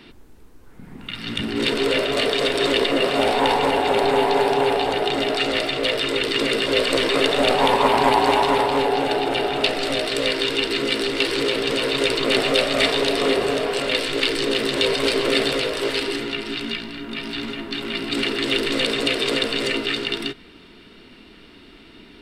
A "Wind Wand" from folk instrument company Lark in the Morning (a kind of bullroarer consisting of a kind of mast supporting several large rubber bands which is swung around the head).
air, band, blades, bullroarer, fan, propeller, rotate, rotor, rubber, turbine